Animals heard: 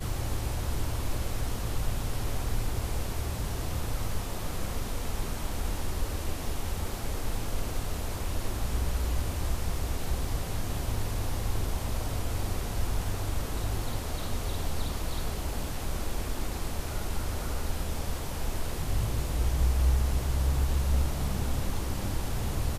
Ovenbird